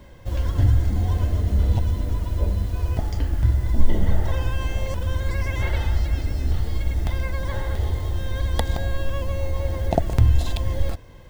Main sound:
mosquito